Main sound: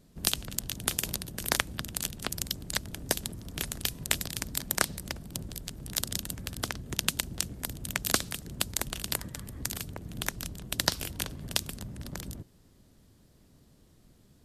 fire